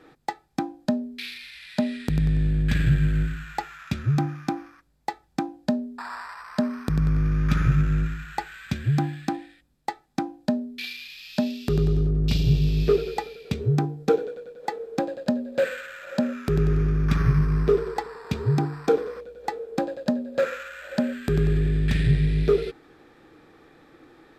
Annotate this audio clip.
Electribe#4LRTT
improvised piece on Electribe SX1
drumcomputer, electribe, impro